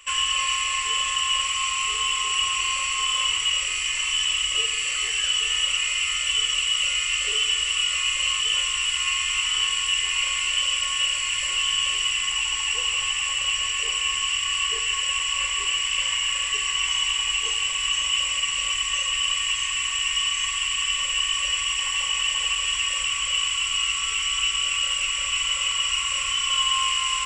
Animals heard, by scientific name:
Boana albopunctata, Boana lundii